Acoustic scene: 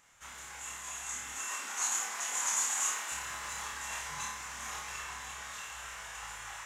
restroom